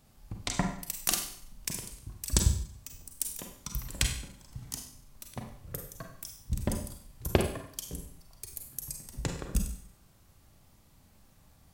Moving a wrinkled sheet of aluminium paper. // Moviendo una hoja de papel de aluminio arrugado.